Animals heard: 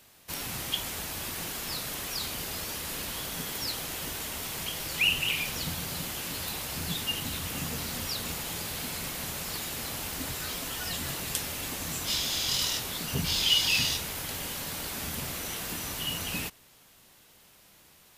Common Bulbul, Ring-necked Dove